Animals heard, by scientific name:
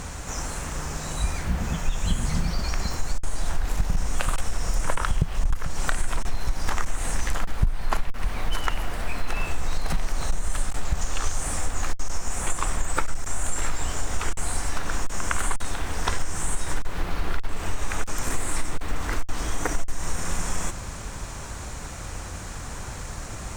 Amphipsalta zelandica